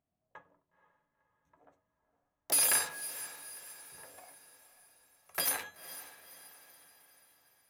Individually putting a fork, spoon and knife onto the counter. Can you hear when they switch?